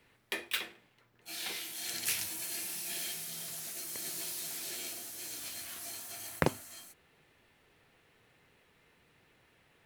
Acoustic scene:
restroom